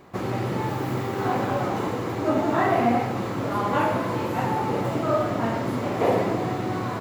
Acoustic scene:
crowded indoor